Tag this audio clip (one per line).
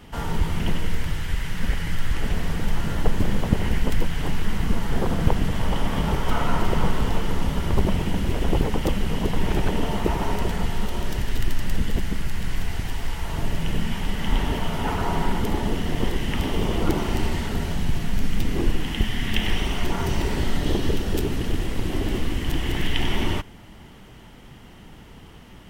bridge
cable
contact
contact-microphone
field-recording
Fishman
Golden-Gate-Bridge
piezo
sample
sony-pcm-d50
V100
wikiGong